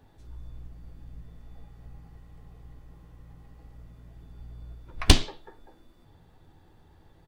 fridge door open 01
opening a fridge door
door, fridge, open